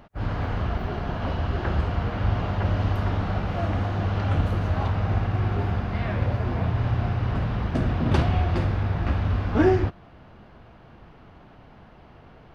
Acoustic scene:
residential area